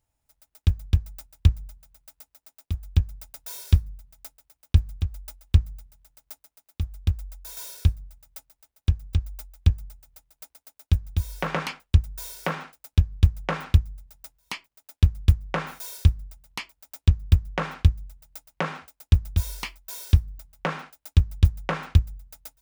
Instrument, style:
drum kit, funk